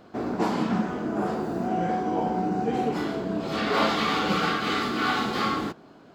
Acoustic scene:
restaurant